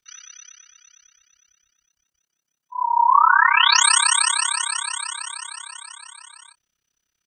Sci Fi Wooshes ascending 02
3/5 - a retro sounding warp/woosh sci-fi sound effect with delay.
up, underwater, delay, space, sfx, digital, whoosh, future, sound-effect, sci-fi, woosh, effect, soundesign, ascending, magic, warp, synth, fx, electronic, TV, retro